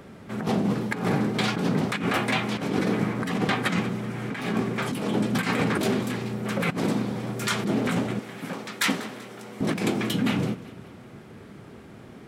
Running shoes tumbling around in a dryer. The shoes thump, the laces click, the dryer hums. One of my favorites. Recorded with Sennheiser MKE 300 directional electret condenser mic on DV camcorder. Minimal processing, normalized to -3.0 dB.
thump, machine, hum, household, click, noise